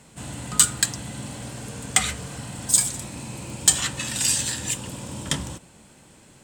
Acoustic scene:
kitchen